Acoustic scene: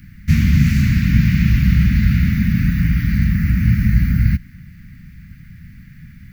street